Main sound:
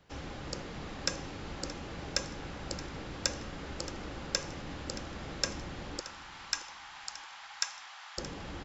valve